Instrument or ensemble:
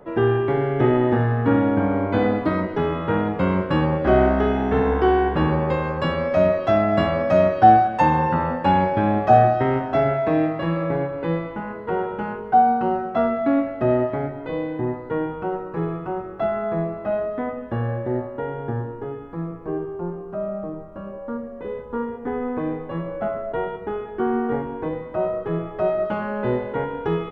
solo piano